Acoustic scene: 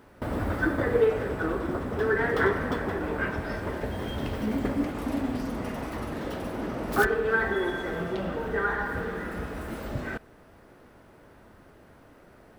subway station